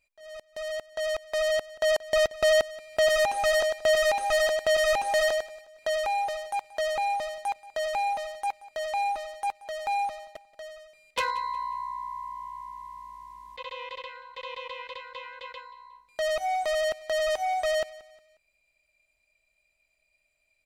Beacons are kind of navigation and identification signal stations which requires that a spacecraft tells who they are and what is their business and goal. This beacon is heard clearly because it's quite near Earth, only 200 millions kilometers. The signals is like music, but has nothing to do with that.
broadcasting, lighthouses, navigation, radio